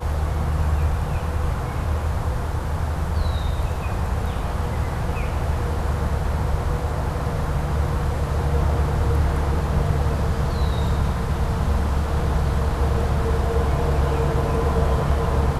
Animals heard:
Baltimore Oriole, Red-winged Blackbird